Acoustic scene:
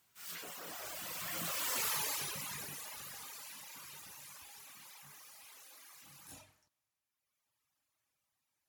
restroom